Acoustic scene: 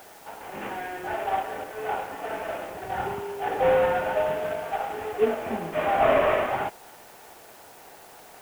elevator